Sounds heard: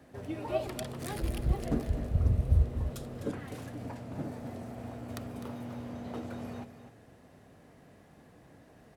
microwave oven, domestic sounds and home sounds